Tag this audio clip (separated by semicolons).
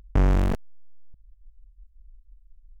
basedrum; dance; distorted; drum; electro; hard; hardcore; hit; kick; percussion; trance